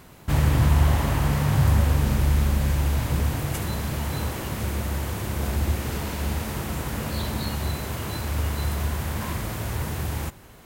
Ochtend september 2010 Zeist traffic birds
Zoom H4n X/Y stereo field recording of residential Dutch ambience.